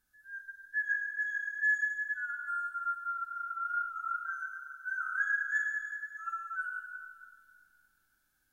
African Grey singing a melody
african, grey, melody